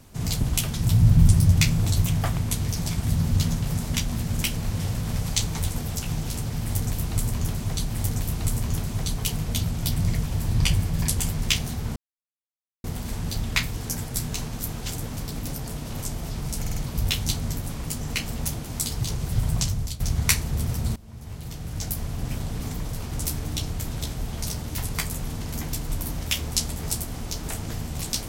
thunderstorm loop
Thunder from a storm centered about a mile from my location. Rolling thunder throughout, a cardinal is the songbird in first portion, steady rain, use as a meditation or environment loop is perfect. Recorded on a Zoom digital recorder.